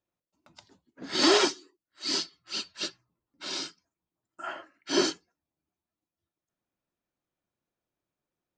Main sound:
sniff